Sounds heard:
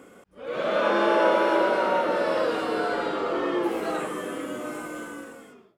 crowd, human group actions